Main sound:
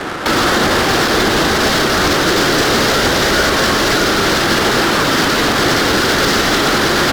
wind